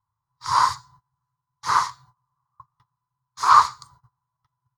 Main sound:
sniff